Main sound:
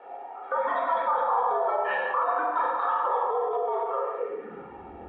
laughter